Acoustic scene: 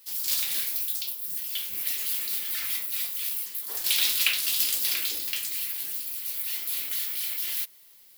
restroom